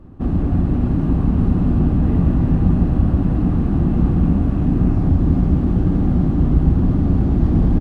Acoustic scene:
subway